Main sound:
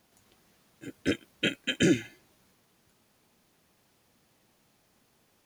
throat clearing